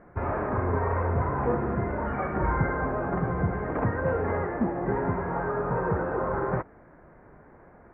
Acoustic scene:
crowded indoor